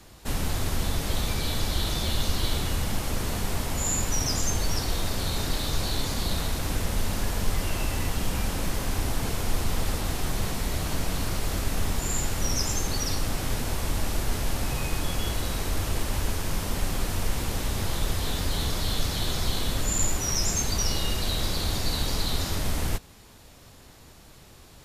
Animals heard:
Brown Creeper, Hermit Thrush, Ovenbird